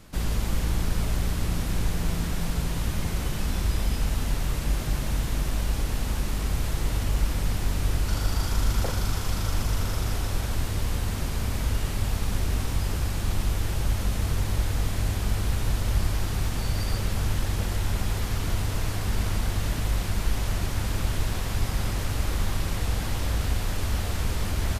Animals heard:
Black-throated Green Warbler, Hermit Thrush, Red Squirrel